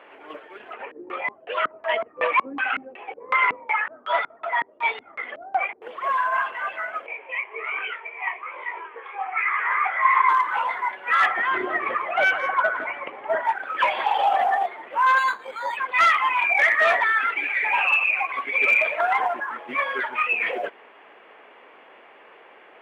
playground Saint-Guinoux
Schoolbell of Saint-Guinoux